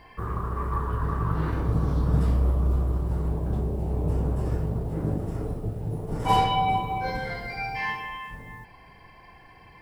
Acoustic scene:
elevator